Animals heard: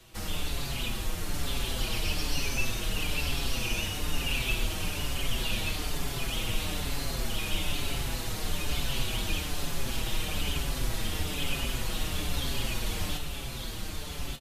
American Robin, Black-throated Blue Warbler, Eastern Wood pewee, Ovenbird, Red-eyed Vireo